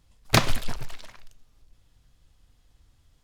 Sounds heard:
splash and splatter, liquid